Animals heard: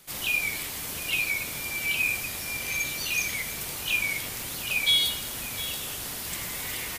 Spotted Morning-Thrush